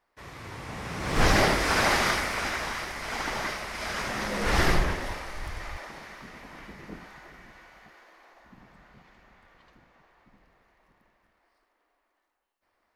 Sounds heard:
train, rail transport, vehicle